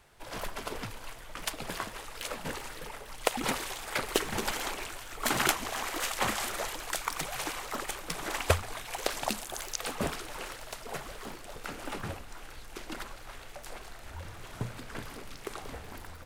-Swimming and paddling in pool, left-to-right